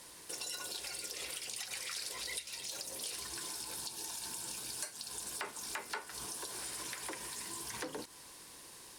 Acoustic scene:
kitchen